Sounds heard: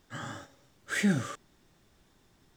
human voice, breathing, respiratory sounds